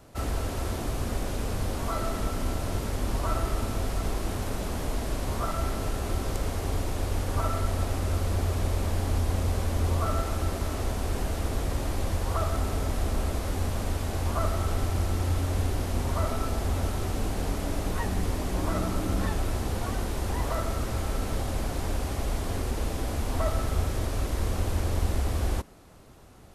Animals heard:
Canada Goose, Snow Goose